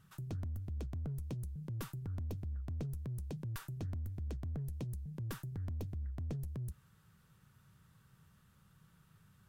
Loop created in NI Reaktor